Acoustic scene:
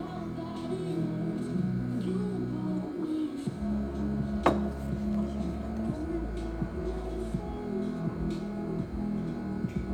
restaurant